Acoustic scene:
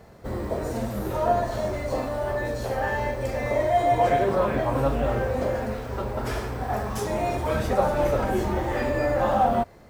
cafe